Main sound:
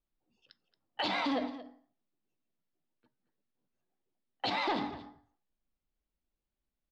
cough